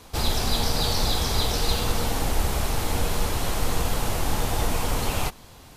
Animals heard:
Ovenbird